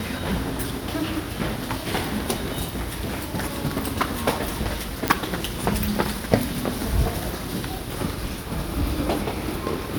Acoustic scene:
subway station